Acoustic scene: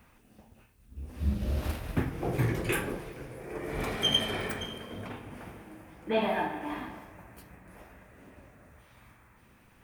elevator